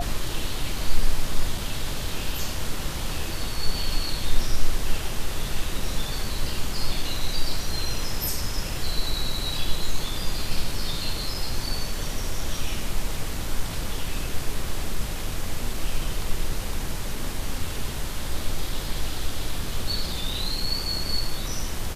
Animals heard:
Black-throated Green Warbler, Eastern Chipmunk, Eastern Wood pewee, Red-eyed Vireo, Winter Wren